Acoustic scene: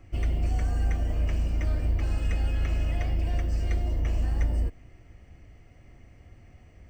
car